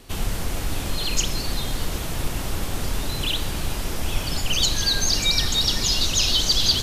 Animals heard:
Hermit Thrush, Indigo Bunting, Red-eyed Vireo